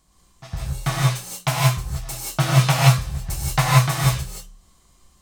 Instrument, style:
drum kit, funk